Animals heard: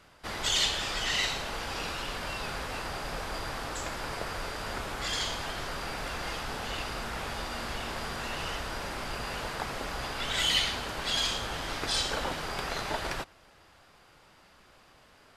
Crimson-fronted Parakeet, Rufous-capped Warbler